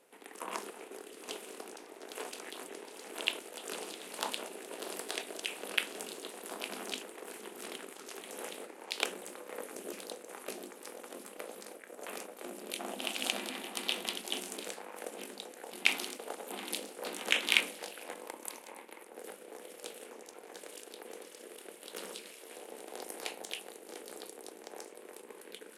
Dripping Gushing Water Sequence
Water dripping on wet towel in bathtub from turkey baster; Then stream of water being poured onto towel. Tascam DR-05. Processed using some noise gating and EQ filtering Logic 10.5.
Pouring, Foley, Sound, Water, EFX, Dripping